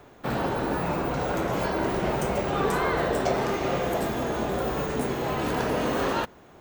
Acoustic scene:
cafe